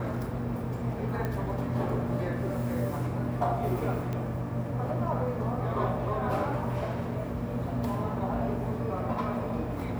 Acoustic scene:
cafe